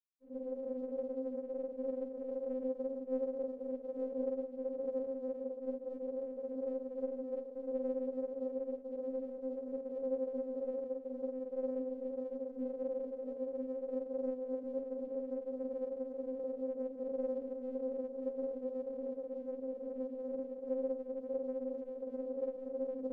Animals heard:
Black-headed Grosbeak, Hermit Thrush, Western Tanager